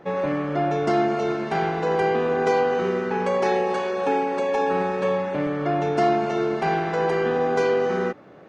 confused piano
A short sad and haunting piano phrase sequenced on a Korg Triton. Heavy reverb was placed on the piano.